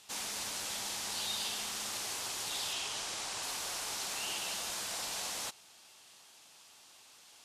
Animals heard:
Red-eyed Vireo